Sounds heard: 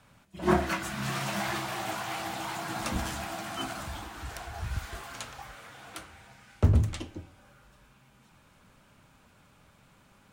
door open close, toilet flushing